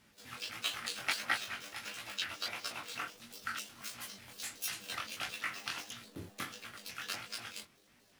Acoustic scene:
restroom